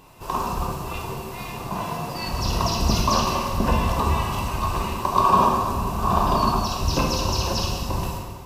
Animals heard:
Cinnamon Bracken-Warbler, Silvery-cheeked Hornbill